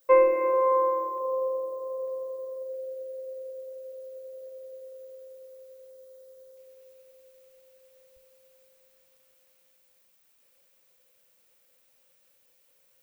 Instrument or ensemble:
folk harp